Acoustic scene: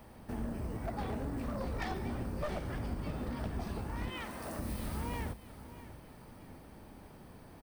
park